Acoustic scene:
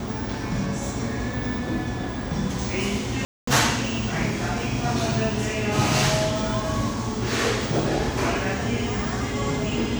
cafe